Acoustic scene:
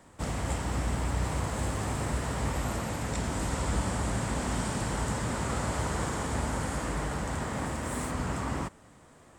street